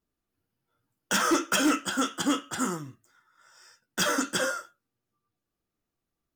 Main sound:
cough